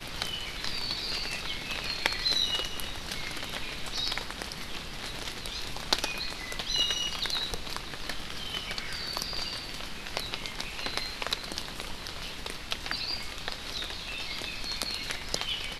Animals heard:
Apapane, Hawaii Akepa, Iiwi, Red-billed Leiothrix